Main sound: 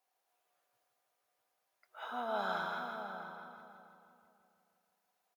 sigh